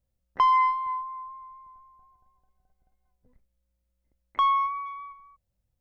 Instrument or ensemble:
electric guitar